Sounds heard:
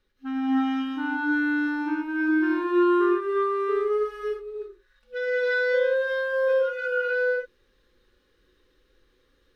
wind instrument and woodwind instrument, musical instrument, music